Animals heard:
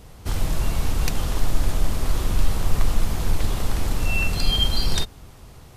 Hermit Thrush